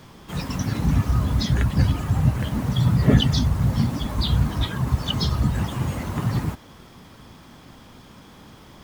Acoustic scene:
park